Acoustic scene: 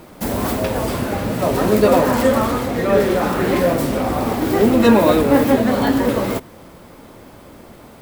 crowded indoor